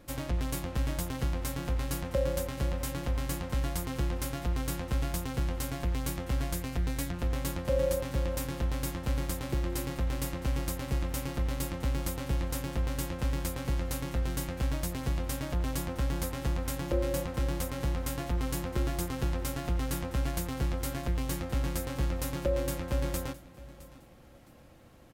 Axon 01 - Techno track loop
Synths : Ableton live,Silenth1,BIGROOMKIXSYNTH V1-1
club, music, electronic, track, techno